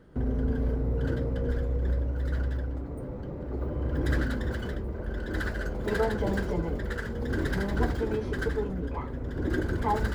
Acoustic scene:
bus